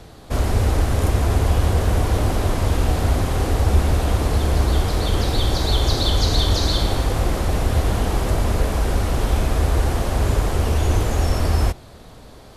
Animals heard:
Brown Creeper, Ovenbird